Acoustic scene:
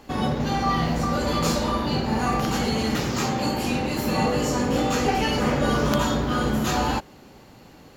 cafe